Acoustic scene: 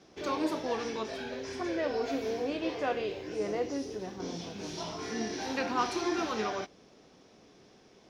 restaurant